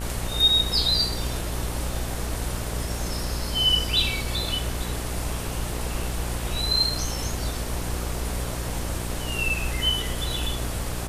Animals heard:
Hermit Thrush, Orange-crowned Warbler, Western Tanager